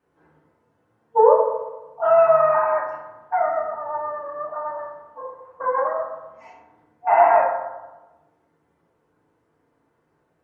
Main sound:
speech